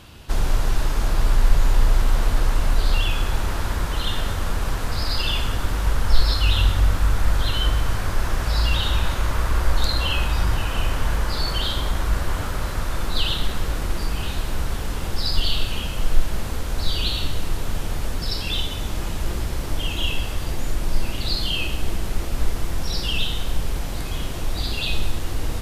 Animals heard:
Black-throated Green Warbler, Red-eyed Vireo